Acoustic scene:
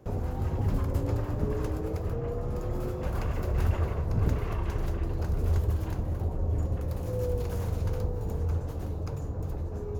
bus